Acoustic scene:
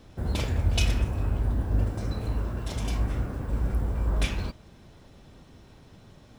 residential area